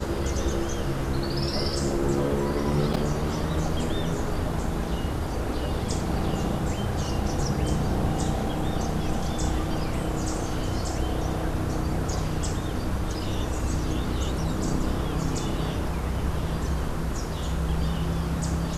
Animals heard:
Rufous-capped Warbler, Tropical Kingbird